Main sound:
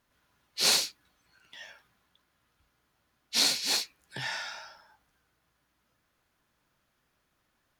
sniff